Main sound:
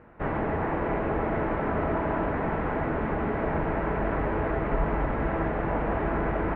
fan